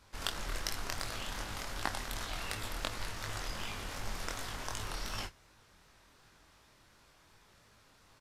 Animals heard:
Black-throated Green Warbler, Red-eyed Vireo